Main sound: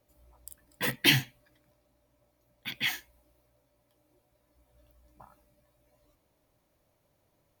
throat clearing